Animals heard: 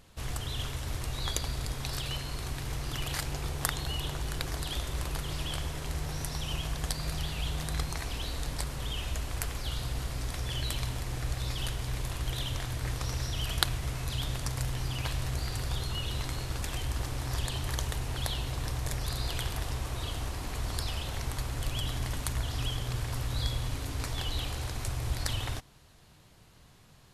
Eastern Wood-Pewee, Red-eyed Vireo